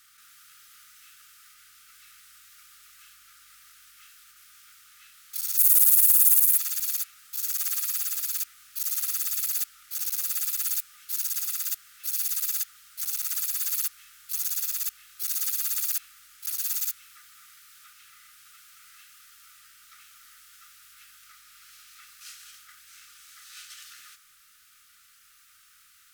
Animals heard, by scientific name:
Rhacocleis lithoscirtetes